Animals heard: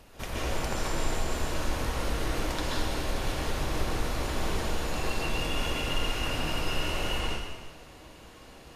Golden-crowned Kinglet, Northern Flicker